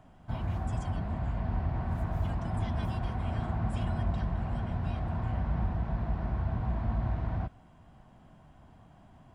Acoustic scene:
car